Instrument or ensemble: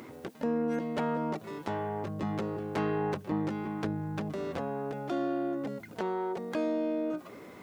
acoustic guitar